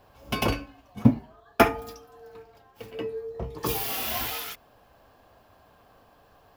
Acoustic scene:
kitchen